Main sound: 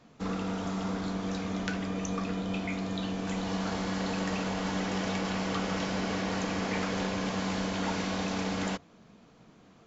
pump